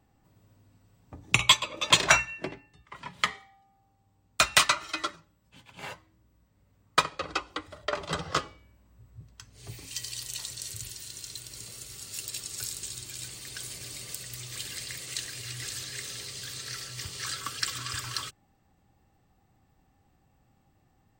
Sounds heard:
cutlery dishes, running water